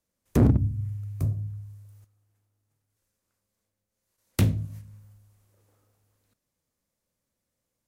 Punch a wall
Punch a bathroom wall recorded with tascam dr-05
hit, dr-05, fist, punch, punching, wall, slap, tascam, bathroom-wall, whip, hand, fight